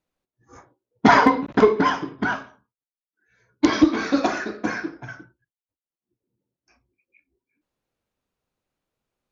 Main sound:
cough